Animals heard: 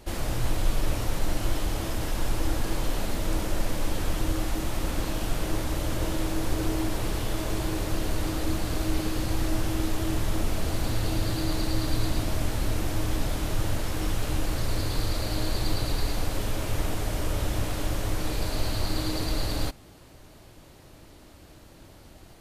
Dark-eyed Junco, Red-eyed Vireo